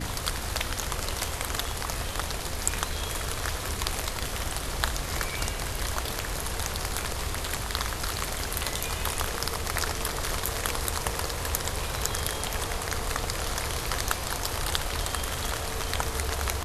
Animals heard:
Wood Thrush